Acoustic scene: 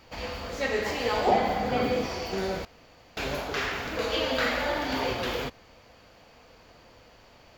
crowded indoor